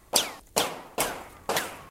a set of ricochets that i separated from the other sounds i have. they work quite well for most types of bullets.
field-recording, fire, gun, impact, report, ricochet, rifle, target